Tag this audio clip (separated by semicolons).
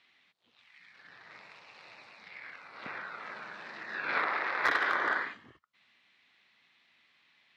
pups; shave; rasierschaum; foam; furzen; sounddesign; scheren; shaving; fart; schaum; cartoon; rasieren; scheerschuim